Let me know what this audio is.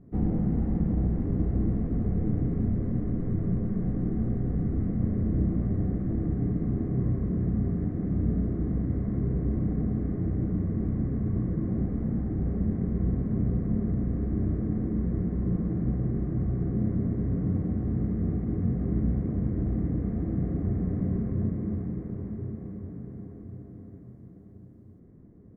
Result of a Tone2 Firebird session with several Reverbs.
drone, reverb, ambient, dark, atmosphere, experimental